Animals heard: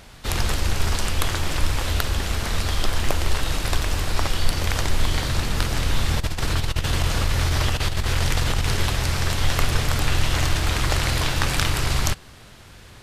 Red-eyed Vireo